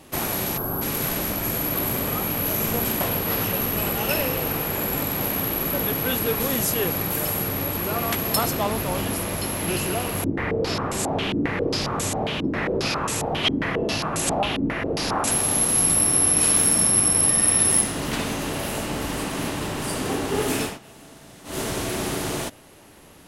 Usine-12-ambiance-machines
Sounds recorded a few years ago in Le Mans. Semi automated line for car parts production.
plant, factory